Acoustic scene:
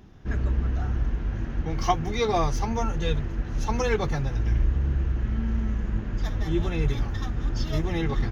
car